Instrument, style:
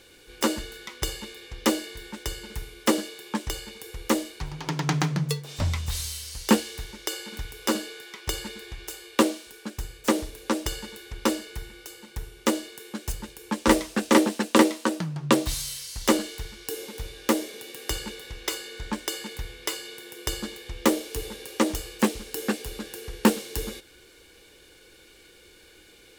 drum kit, funk